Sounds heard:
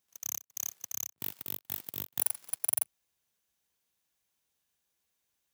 insect, wild animals, animal